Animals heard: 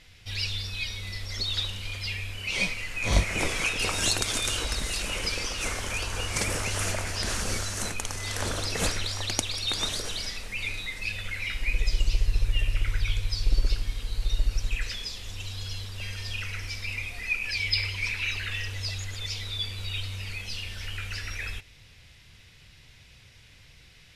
Apapane, Hawaii Amakihi, Iiwi, Omao, Red-billed Leiothrix